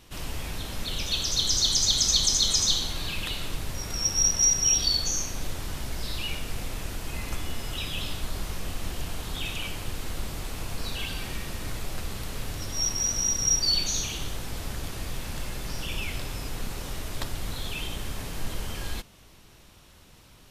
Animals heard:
Black-throated Green Warbler, Ovenbird, Red-eyed Vireo, Wood Thrush